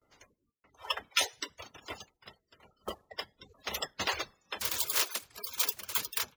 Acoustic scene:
kitchen